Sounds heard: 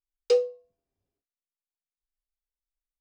cowbell, bell